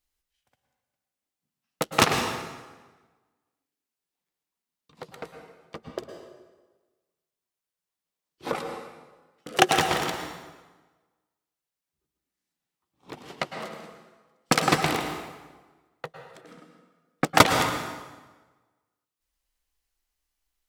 handling picture frame
Grabbing a picture frame off a table. Throwing it down. Multiple times for variety.
frame, handling, picture